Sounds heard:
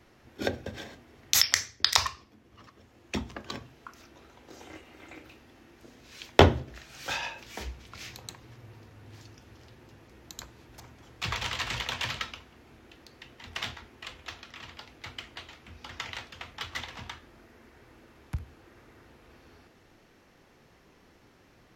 cutlery dishes, keyboard typing